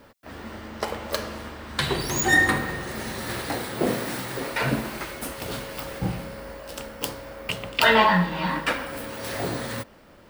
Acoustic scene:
elevator